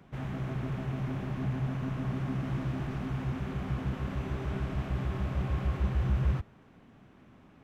Airship Drone
I've mixed and edited a few sounds of wind from this website, as well as some of my own creation, to simulate the sound of an airship in flight.
Referenced tracks include:
Anton- Wind1
Glaneur-de-Sons_Vent-Wind-1
InspectorJ- Wind-Synthesized-A
Hope this is helpful for whatever you use it in!
atmosphere, engine, ambience, noise, white, wind, drone, sci-fi, flying, air